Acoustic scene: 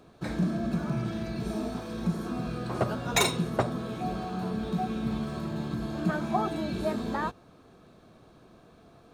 restaurant